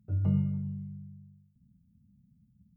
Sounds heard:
ringtone, telephone, alarm